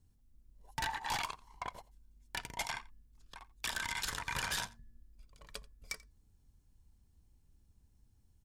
Wooden drink coasters being dropped together.